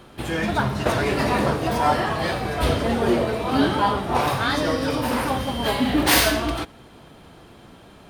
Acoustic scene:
restaurant